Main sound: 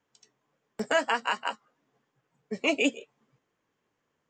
laughter